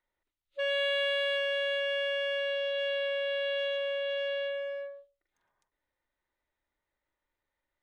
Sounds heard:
wind instrument and woodwind instrument, musical instrument, music